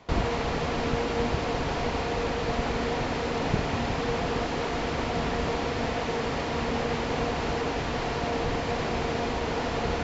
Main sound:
fan